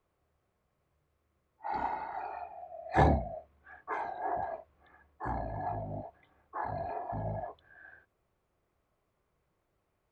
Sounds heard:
growling, animal